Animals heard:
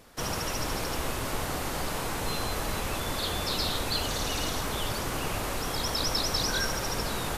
Green-tailed Towhee, MacGillivray's Warbler, Mountain Chickadee, Mountain Quail, Western Tanager